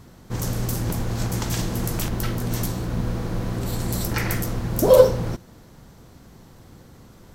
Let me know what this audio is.
I recorded my Toy Fox Terrier with a Zoom H2. The dog was very active and excited about eating, running around, sniffing and making other interesting dog sounds